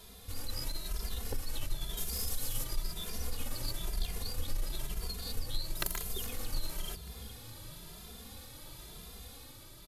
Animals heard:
Eurasian Skylark